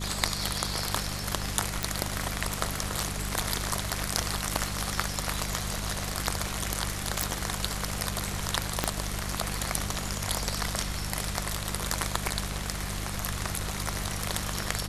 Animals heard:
Common Yellowthroat